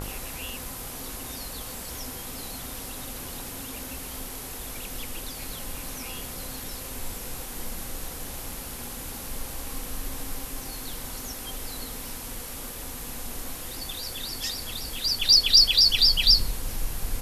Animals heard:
Hawaii Amakihi, House Finch, Warbling White-eye